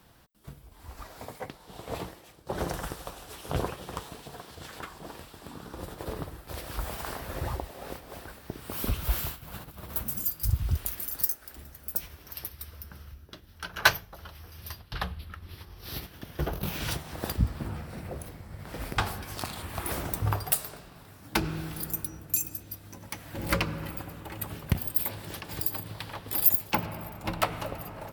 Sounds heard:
door open close, keychain